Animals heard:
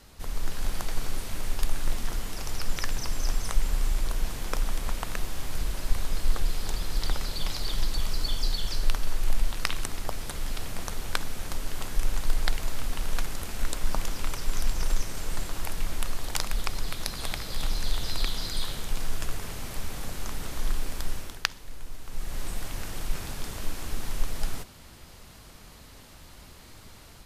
Black-throated Green Warbler, Blackburnian Warbler, Ovenbird